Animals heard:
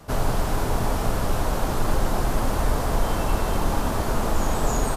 Blackburnian Warbler, Hermit Thrush